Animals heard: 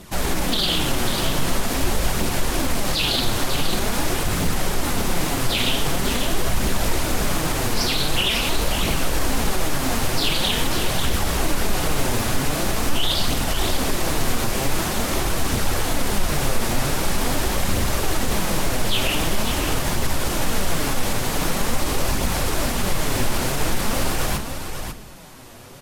Blue-headed Vireo